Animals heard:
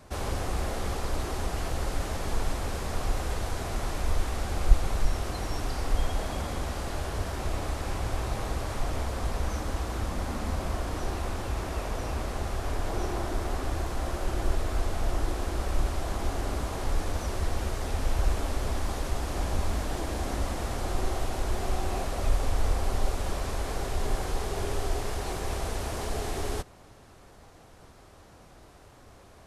Song Sparrow, unidentified bird